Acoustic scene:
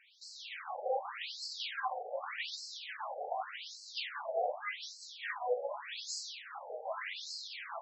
crowded indoor